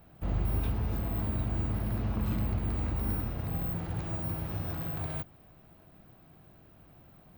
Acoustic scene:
bus